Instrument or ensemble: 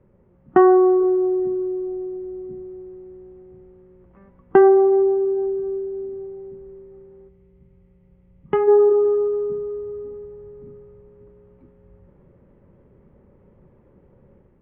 electric guitar